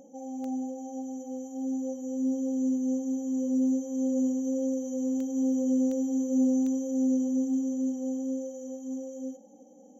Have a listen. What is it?
A very soft bell chime that fades out. Sounds very calm, could be used as a smooth notification. Recorded with Ableton Live.
bell, bleep, calm, ding, evolving